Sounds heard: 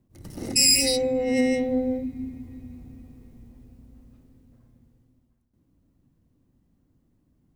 screech